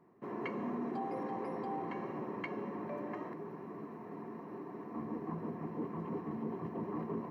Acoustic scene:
car